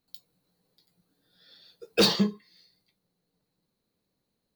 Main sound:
cough